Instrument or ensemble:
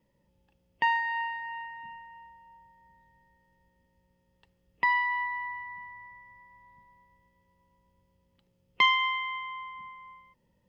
electric guitar